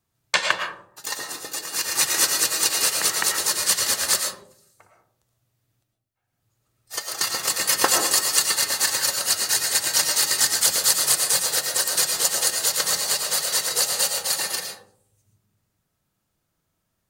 Carrot on grater
me grating a carrot on a wooden cutting board with a metallic cheese grater.
Samsung galaxy microphone.